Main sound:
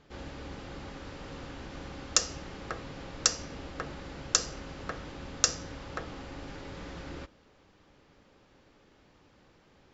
valve